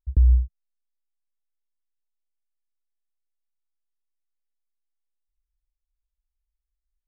16 ca bassline
These are a small 20 pack of 175 bpm 808 sub basslines some are low fast but enough mid to pull through in your mix just cut your low end off your breaks or dnb drums.
bass, beat, dnb, drum, dubstep, jungle, loop, low, sub, wobble